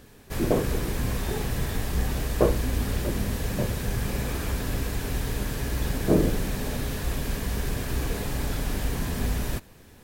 indoors dorm dormitory ambient room tone closed window distant noises neighbours
ambient, noises, tone